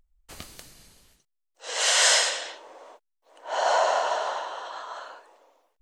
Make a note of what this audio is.
Man lights a cigarette with a match
OFFICE SOUND FX - home recording